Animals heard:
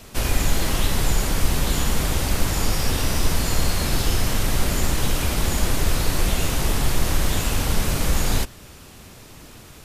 Black-throated Green Warbler, Golden-crowned Kinglet, Red-eyed Vireo